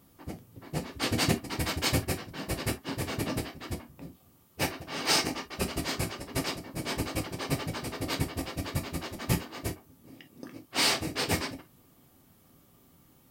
Dog - Snif - Sniffing - Animal - Breathing - Search
Animal, Breath, Breathing, Dog, Dogs, Search, Searching, Snif, Sniffing